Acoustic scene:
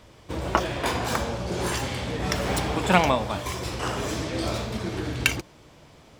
restaurant